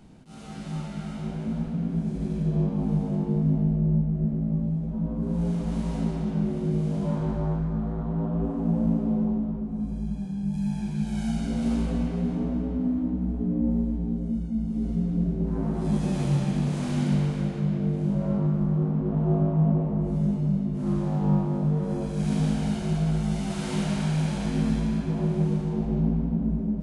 electric piano
original sound is taken from a well known analog synth and is heavily processed with granular-fx, bit-reduction, reverb, filtering, pitch-shifting and other effects...
dark, fx, granular, horror, scary, sound-fx, soundscape